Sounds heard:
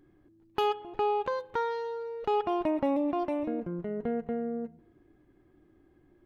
guitar, plucked string instrument, musical instrument, music